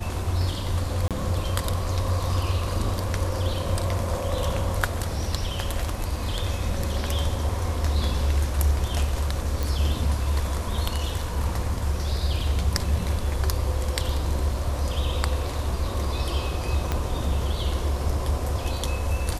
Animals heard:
Red-eyed Vireo, Tufted Titmouse